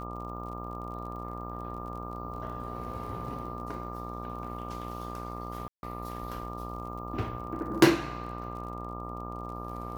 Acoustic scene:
elevator